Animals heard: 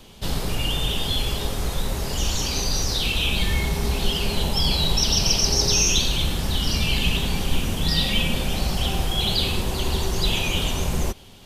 Black-and-white Warbler, Black-throated Blue Warbler, Chestnut-sided Warbler, Hermit Thrush, Ovenbird, Red-eyed Vireo, Wood Thrush